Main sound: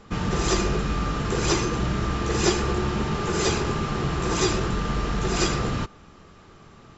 slide rail